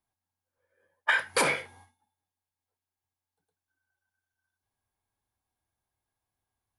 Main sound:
sneeze